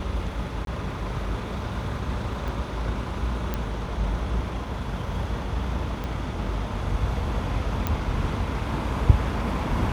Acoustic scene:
street